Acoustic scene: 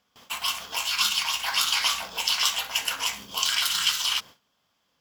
restroom